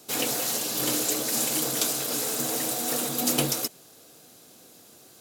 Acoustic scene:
kitchen